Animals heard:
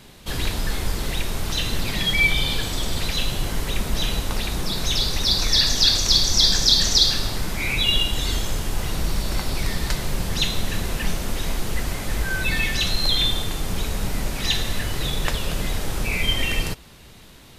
American Robin, Blue-headed Vireo, Chestnut-sided Warbler, Ovenbird, Wood Thrush